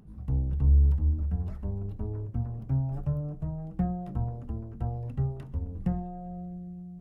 Acoustic bass test 2
Superlux S241/U3 small diaphragm condenser mic_Schertler UNICO II_Tascam RW4U_no editing and no effects
clamp, superlux, test, u3